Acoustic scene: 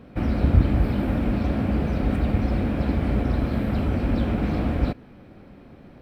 residential area